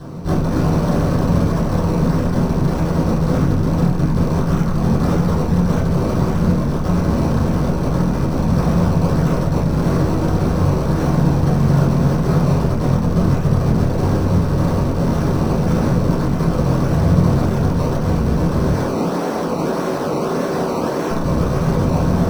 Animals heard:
American Crow, unidentified bird